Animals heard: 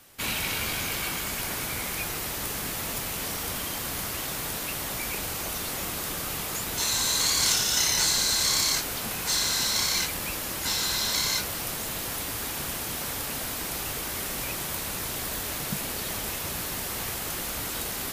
Ring-necked Dove